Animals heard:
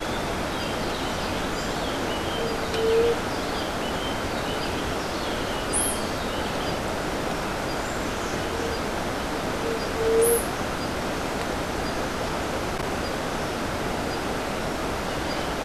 White-tipped Dove